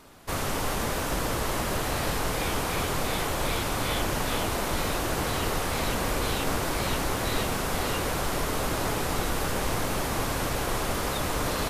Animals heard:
Steller's Jay